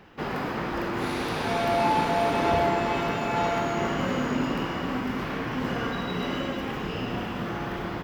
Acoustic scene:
subway station